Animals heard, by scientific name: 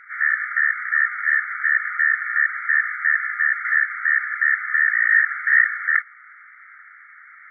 Neocurtilla hexadactyla